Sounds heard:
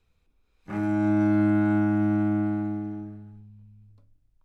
bowed string instrument, musical instrument, music